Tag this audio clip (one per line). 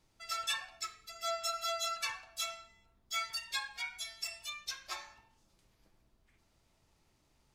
phrases
violin